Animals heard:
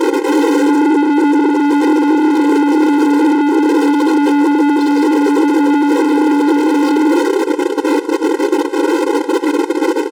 Hawaii Amakihi